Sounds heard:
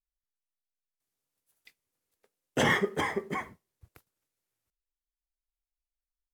cough, respiratory sounds